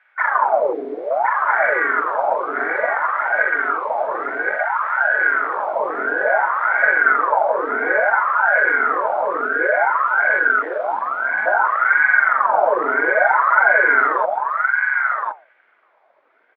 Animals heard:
unidentified bird